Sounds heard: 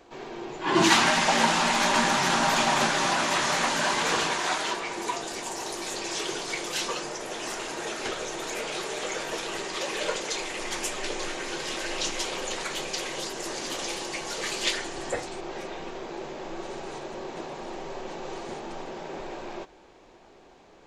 running water, toilet flushing